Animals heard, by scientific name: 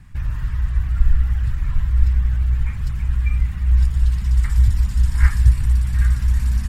Chorthippus biguttulus